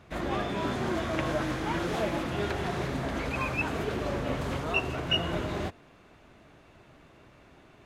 pochód 3 króli poznań 060118 001
06.01.2018: before the Three Kings procession in the center of Poznan (Poland). It's annual tradition. The procession goes from Freedom Square throug Paderewskiego street to Old Town Square. Noise of passing by people, whistle of policeman, noise of traffic. No processing. Recorder Marantz PMD661MKII + shure vp88.
street, field-recording, city, Poland, noise, Poznan, cars, procession, crowd, traffic, whistle